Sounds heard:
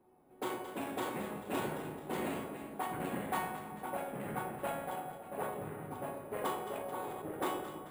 tools